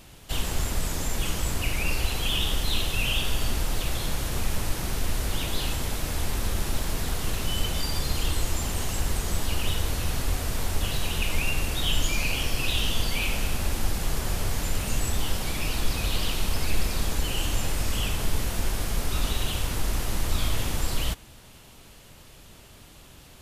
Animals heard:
Black-capped Chickadee, Blackburnian Warbler, Hermit Thrush, Red-eyed Vireo, Scarlet Tanager